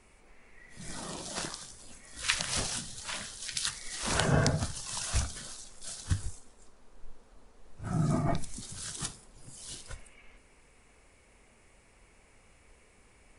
move and growl grizzly bear
sounds of a grizzly bear moving in the yellowstone national park.
animal, bear, best, grizzly